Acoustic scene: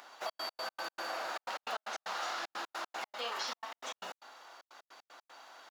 bus